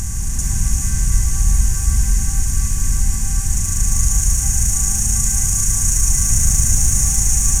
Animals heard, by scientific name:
Tettigonia cantans